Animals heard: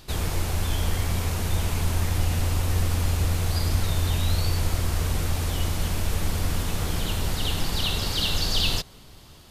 Blue-headed Vireo, Eastern Wood pewee, Ovenbird